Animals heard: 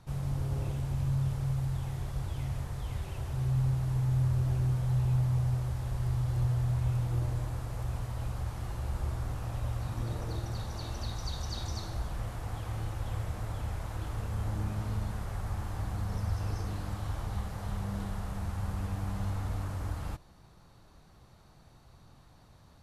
Northern Cardinal, Ovenbird, Yellow Warbler